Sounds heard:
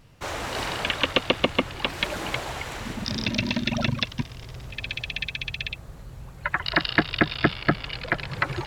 boat and water vehicle, vehicle